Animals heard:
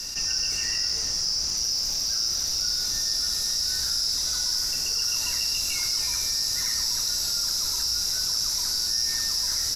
Amazonian Motmot, Hauxwell's Thrush, Little Tinamou, Thrush-like Wren, White-throated Toucan